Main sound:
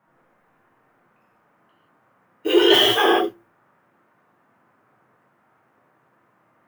sneeze